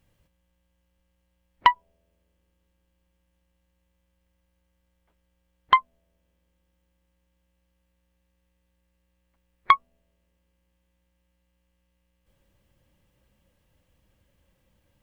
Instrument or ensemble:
electric guitar